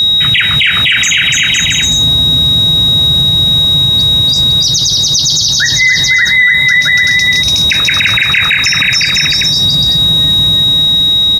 Nightingale Bird Sings his song
Solovey (Nightingale) Bird sings his song in the Village near Moscow (Russia) and was recorded with IPhone 5 videocamera ;)
bird, solovei, birdsing, solovey, nature, birdsong, night, nightingale, alive, birdy, field-recording, voice